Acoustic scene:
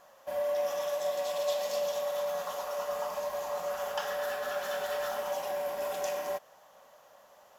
restroom